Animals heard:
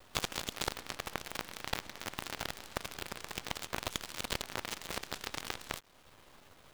Fox Sparrow